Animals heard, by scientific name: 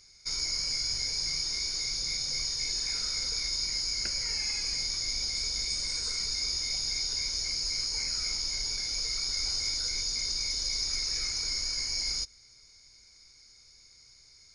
Physalaemus marmoratus